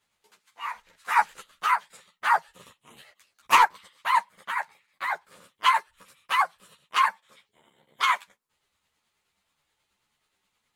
Dog barking
dog, panska, cz, czech